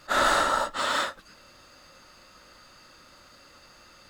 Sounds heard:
breathing, respiratory sounds